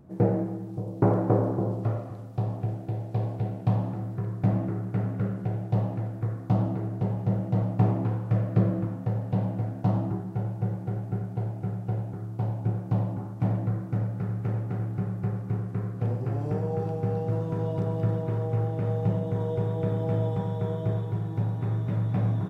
Shaman Frame Drum with Om Mantra Chanting 1
130-bpm, chant, chanting, drum, drum-loop, drums, healing, journey, mantra, percussion, percussion-loop, percussive, shaman, shamanic, sound, vibration